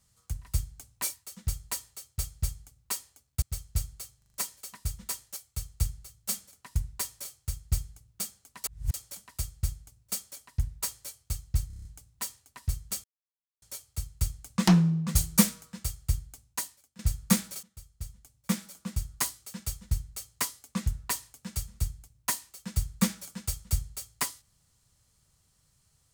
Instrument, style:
drum kit, middleeastern